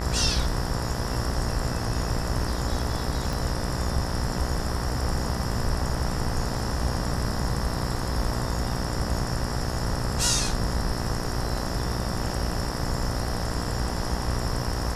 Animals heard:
Cedar Waxwing, Gray Catbird